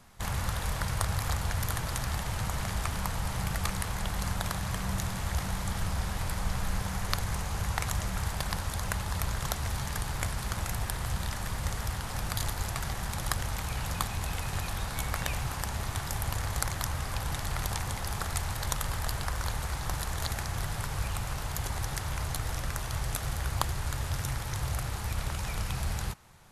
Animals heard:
Baltimore Oriole